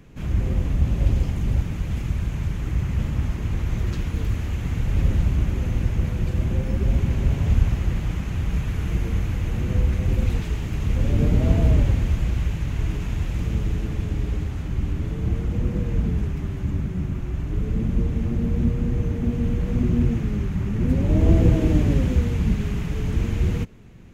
Howling Wind on Backdoor Porch
ambient, blowing, creepy, effects, field, howling, outdoors, recording, scary, sound, wind, windy